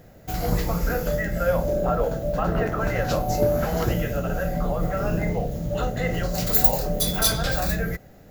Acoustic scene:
elevator